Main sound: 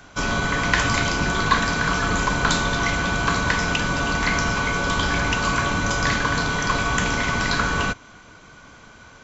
pump